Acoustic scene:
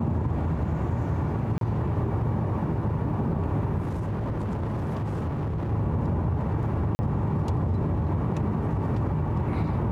car